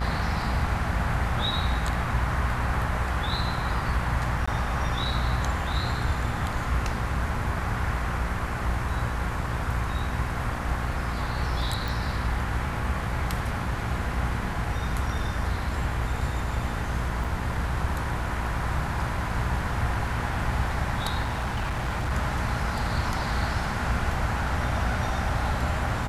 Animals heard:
Common Yellowthroat, Eastern Towhee, Song Sparrow